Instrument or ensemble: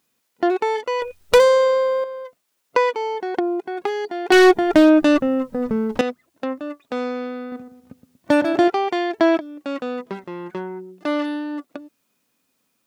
acoustic guitar